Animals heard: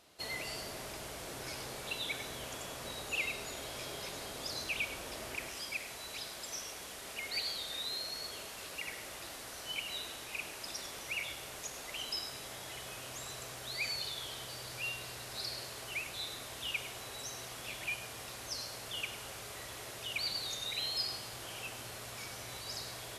Eastern Wood-Pewee, Gray Catbird